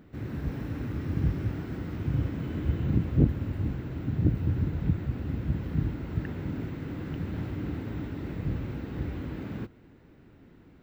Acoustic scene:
residential area